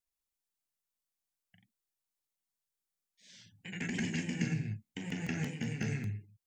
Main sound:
throat clearing